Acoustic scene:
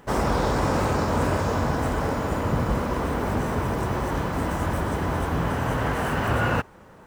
street